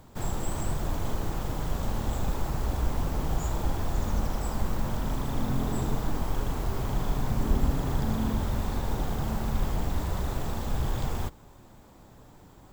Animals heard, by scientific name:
Nemobius sylvestris